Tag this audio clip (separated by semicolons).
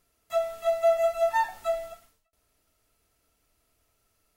violin; barouque; noisy; loop; classical